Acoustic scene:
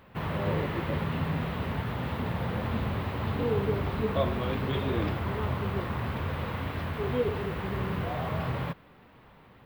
residential area